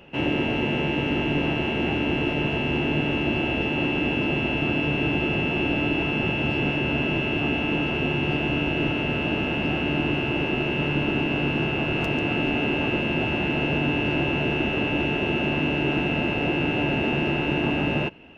airplane-interior-volo-inflight strong
this bank contains some cabin recordings by a contact mic placed in different locations.
recorded by a DY piezo mic+ Zoom H2m
air-berlin, aircraft, airplane, berlin, cabin-noise, contact, field-recordings, flight, jet, jet-engine, mono, piezo, transportation